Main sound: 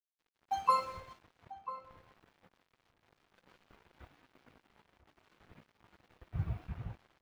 sniff